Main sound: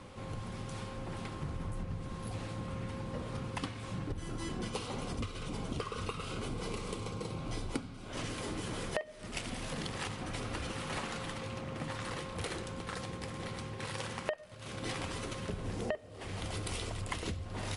alarm